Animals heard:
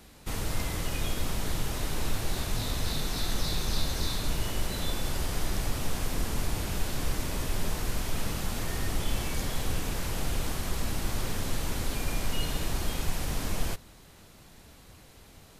Hermit Thrush, Ovenbird